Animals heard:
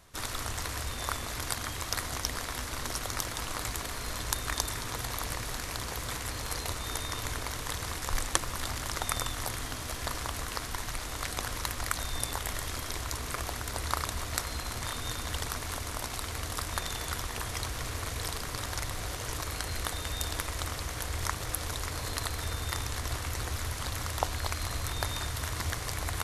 Black-capped Chickadee